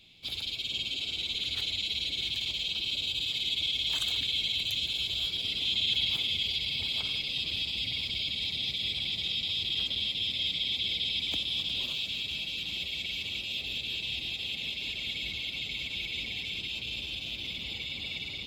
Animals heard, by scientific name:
Henicopsaltria eydouxii